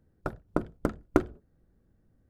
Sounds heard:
knock, door, domestic sounds and home sounds